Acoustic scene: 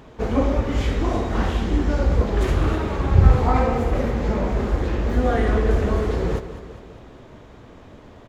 subway station